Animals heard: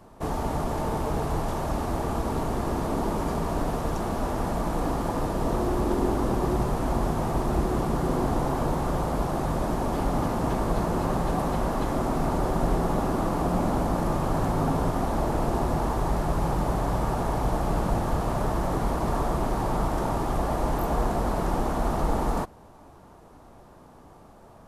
Red-bellied Woodpecker